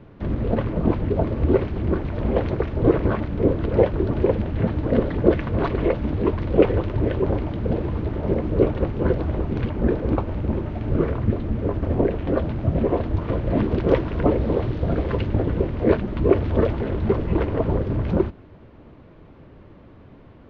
toxic area
Processed version of sample
to make it sound thick and dirtier. Its th sound of a sulfur hotspring with pitch changed